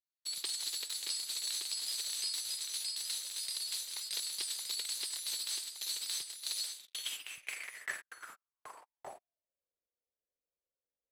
Composite several recordings of large coins (silver dollars, Ike dollars, 50 cent pieces) dropped on a carpet from about 25cm. The aim was to make it sound like lots of money was falling out of a secret compartment - much like a slot machine.